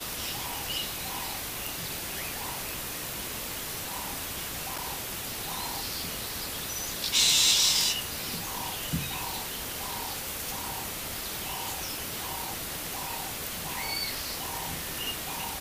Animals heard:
Ring-necked Dove